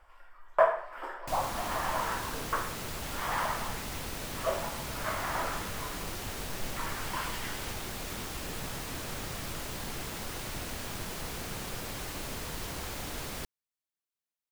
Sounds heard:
bathtub (filling or washing), domestic sounds and home sounds